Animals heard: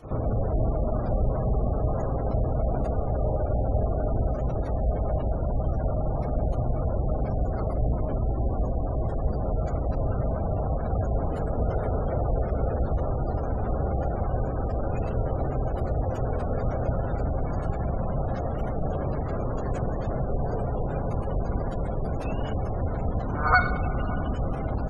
Canada Goose